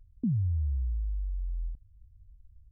bassdrop03short
This is a simple but nice Bass-Drop. I hope, you like it and find it useful.
bass, bassdrop, drop, deep, frequency, low, sample, bass-drop, low-frequency, sine